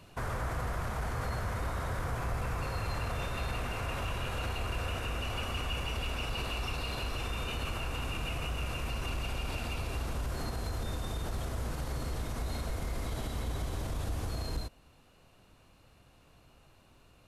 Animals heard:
Black-capped Chickadee, Northern Flicker